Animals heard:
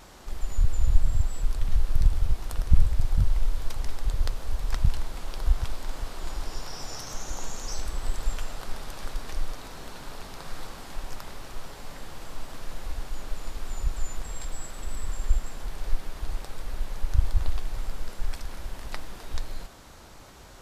Black-throated Blue Warbler, Golden-crowned Kinglet, Northern Parula